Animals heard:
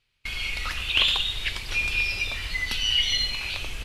Iiwi